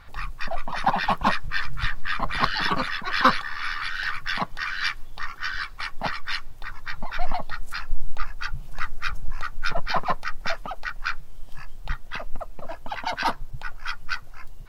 Waddling of Ducks
A small waddling of cayuga drakes and hens honking and dweeting